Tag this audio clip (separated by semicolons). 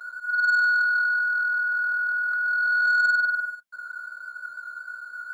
terror; thrill